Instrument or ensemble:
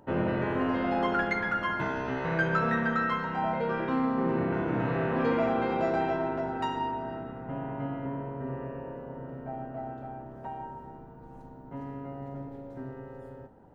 solo piano